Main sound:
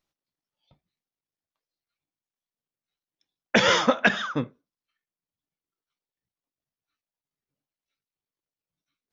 cough